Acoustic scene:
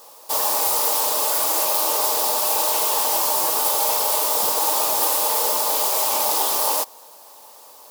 restroom